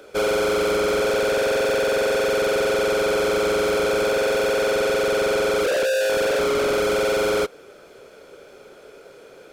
Distorted sin wave scream 6 [LOUD]
dark, distortion, noisy, loud, hard, processed, distorted, sfx, experimental, vst, noise, hardcore, flstudio, sine, gabber